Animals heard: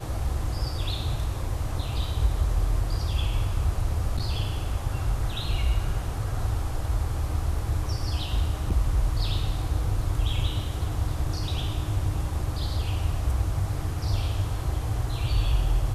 Red-eyed Vireo